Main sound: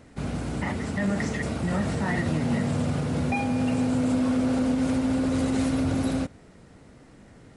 bus